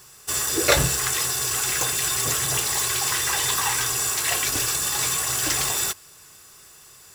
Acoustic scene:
kitchen